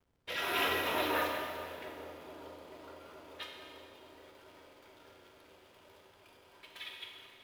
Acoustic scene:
restroom